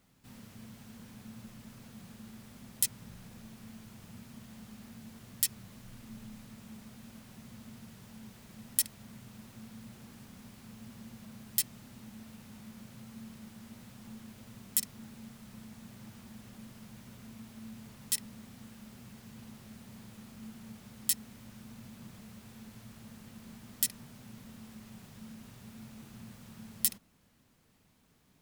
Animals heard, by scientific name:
Leptophyes punctatissima